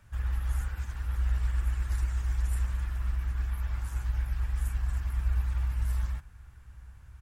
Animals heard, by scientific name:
Chorthippus brunneus